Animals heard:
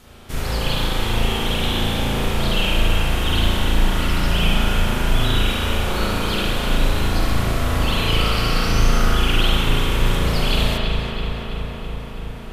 American Crow, Black-throated Blue Warbler, Eastern Wood pewee, Red-eyed Vireo